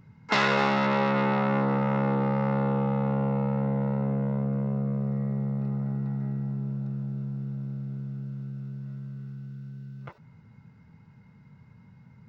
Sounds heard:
guitar, plucked string instrument, musical instrument, music